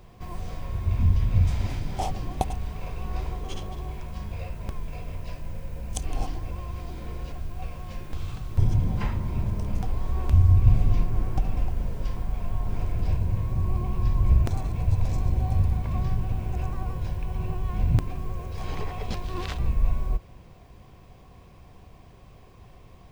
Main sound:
mosquito